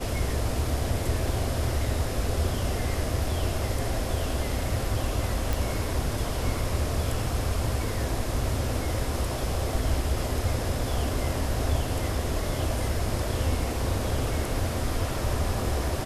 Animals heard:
Northern Cardinal